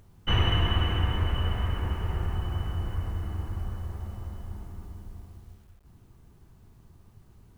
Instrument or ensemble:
grand piano